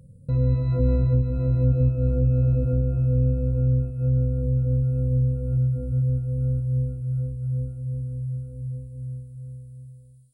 A low, rich synthetic Bell Tone.